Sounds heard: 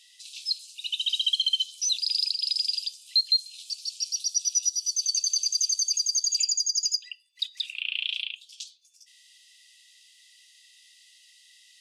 chirp and tweet, bird vocalization and bird call and bird song, bird, wild animals, animal